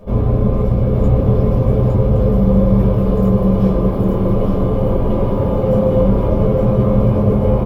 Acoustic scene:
bus